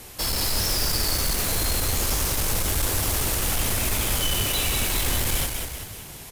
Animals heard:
Hermit Thrush, Orange-crowned Warbler, Pacific-slope Flycatcher